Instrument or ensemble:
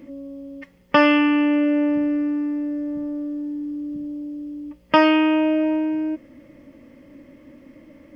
electric guitar